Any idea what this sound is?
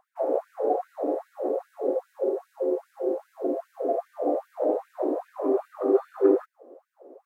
Dark Ambient - Pad
Another dark ambient done with a Legowelt sample, wich consist of sounds from the Roland JV 2080. Also used my Kurzweil SP4-8 keyboard. Hope you like it.
Environment, Atmosphere, Dark, Ambient, Horror, Drone, Scary